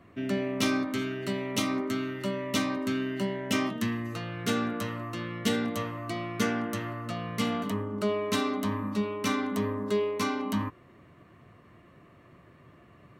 Nylon string guitar loop. This is part B of a 2 part loop.